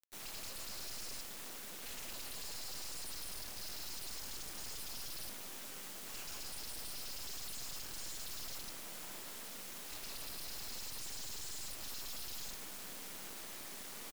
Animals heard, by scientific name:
Chorthippus eisentrauti